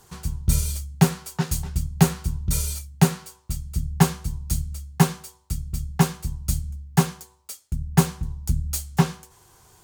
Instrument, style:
drum kit, rock